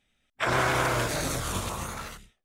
A monster voice
beast, beasts, creature, creatures, creepy, growl, growls, monster, scary